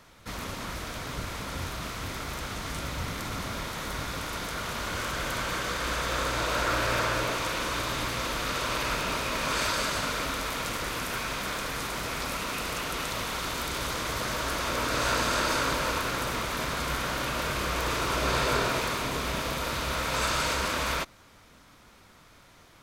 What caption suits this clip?
thunder siren
Extract from an hours recording of a thunderstorm. It sounds mono because I had the mic between my house and my neighbours. I moved it a little further into the recording to the front of the house. You can hear that the rain is becoming heavier, and a siren is heard just when a clap of thunder happens. You can hear traffic at the bottom of the road and some bird song. Recorded on Maplin stereo mic > Sony MZ-N1 MD on 24th Aug 2006
traffic, siren, weather, rain, thunder, field-recording, street, bird-song, urban